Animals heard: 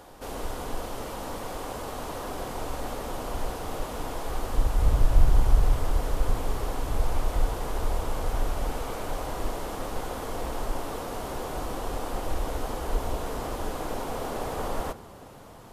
Steller's Jay